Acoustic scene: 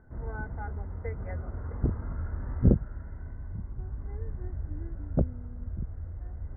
car